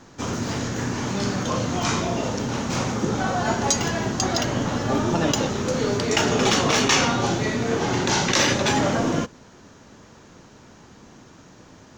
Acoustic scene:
crowded indoor